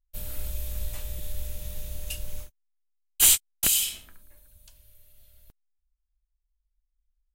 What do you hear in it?
Air pressurising
Turning the air valve feeding air to power tools such as air-powered metal grinders and metal cutters. Recorded using onboard mics of the Roland r26.